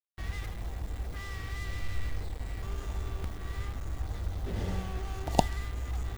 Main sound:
mosquito